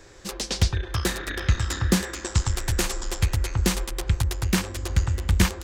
138 bpm drum loop
dnb, drillnbass, drum, drumandbass, drumnbass, drums